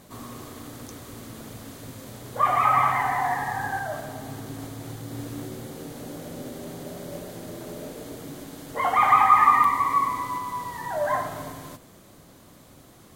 coyote barks and howls
A coyote in the woods behind our house. Unfortunately a little ways off, so recorder noise is noticeable. Recorded with a first-gen moto x.